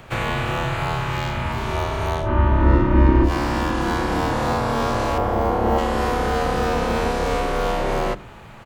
Time Nightmares - 07
Time dilation dilated into concave ambient drone washes.